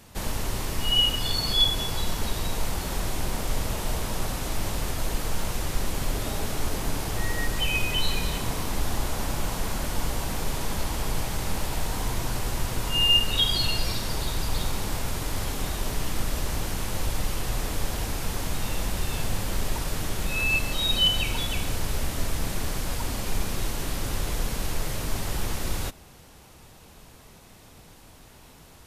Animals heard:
Blue Jay, Hermit Thrush, Ovenbird